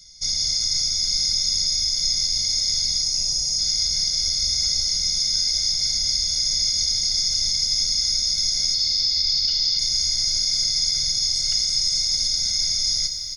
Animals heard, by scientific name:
Pithecopus azureus